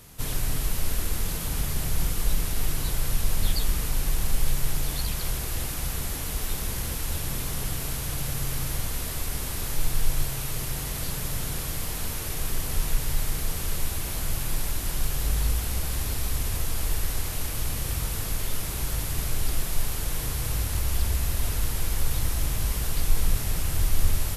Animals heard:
Eurasian Skylark